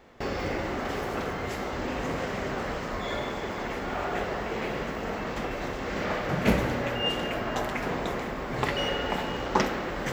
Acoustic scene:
subway station